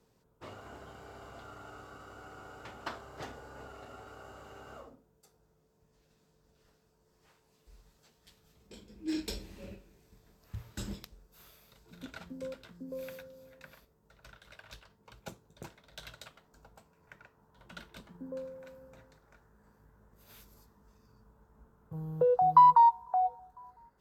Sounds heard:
coffee machine, keyboard typing, phone ringing